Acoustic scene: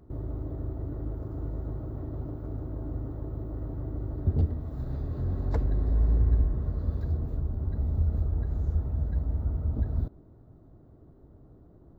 car